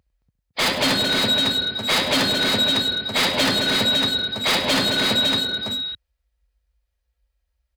Cash Register Sound Effect
cash register sound
ds106, feet, foot